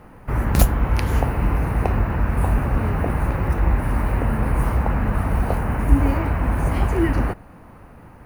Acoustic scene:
residential area